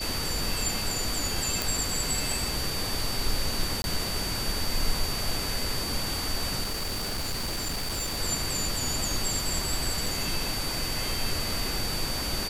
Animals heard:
Golden-crowned Kinglet, Red-breasted Nuthatch